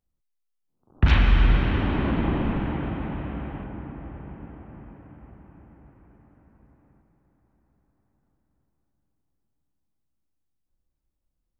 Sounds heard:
boom, explosion